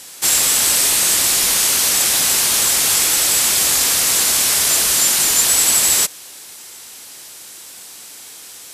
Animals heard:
Golden-crowned Kinglet